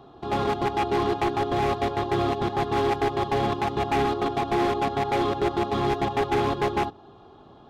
history of old times in past final done on keyboard
historical, long-time-ago, space-times, Vikings, history, middle-ages, all-the-ages, old-times, WWII